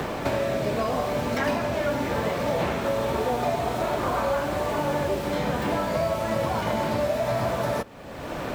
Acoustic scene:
restaurant